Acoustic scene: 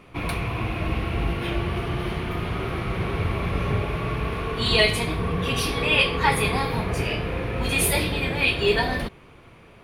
subway